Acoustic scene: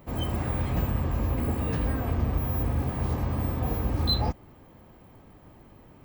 bus